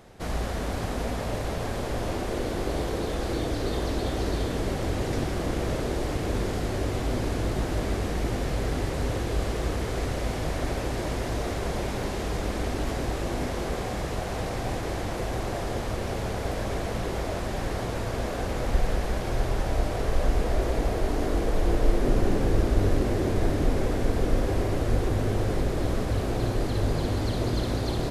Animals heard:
Ovenbird